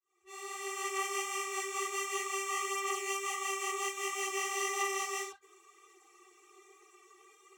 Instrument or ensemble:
harmonica-hohner-super